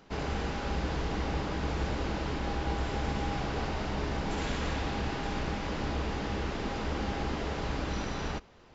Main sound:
fan